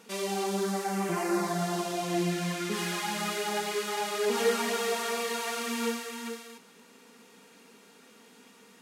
Riser 6 Flicker
Strings for riser 5. 150 bpm
progression, strings, beat, synth, melody, techno, 150-bpm